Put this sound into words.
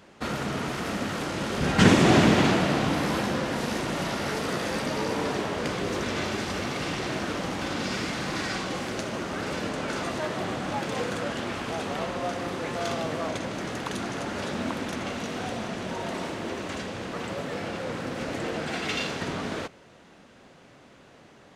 21 01 08-10 30-Plaza san Jaume
Civil power center at the city of Barcelona, Sant Jaume square is filled with a strange mix of mechanical sounds and human sounds. It’s early in the morning. UPS’s are delivering their goods to the stores, getting ready for another hard working day. It’s so hard the work they are doing, that sometimes the authority must put thing in order using its whistles, showing to them that they are not doing as well as they should.
The tourists that had woken up early walk through the square, filling soundscape of human sounds: steps, voices, shoots, comments… lost on the far reverb produced by the stoned walls of the square buildings.
jaume, sant, spain, barcelona, square